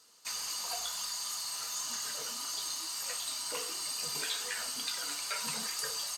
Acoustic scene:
restroom